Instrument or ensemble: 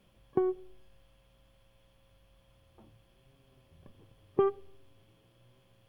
electric guitar